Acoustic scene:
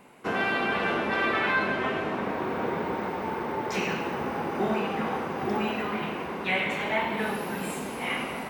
subway station